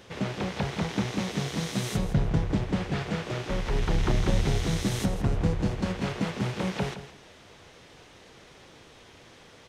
Wax Track: Industrial IDM Score Music
90s, warp records-esque industrial film score, for free use in videos, podcasts, commercials in more.